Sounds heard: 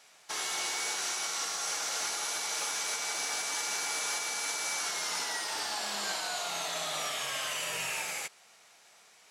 sawing, tools